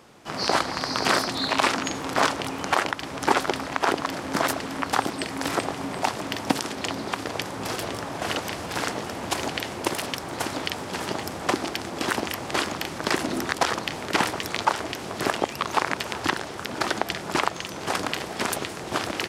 A recording of a walk on a gravel path in Golden Gate Park San Francisco with birds and passing traffic.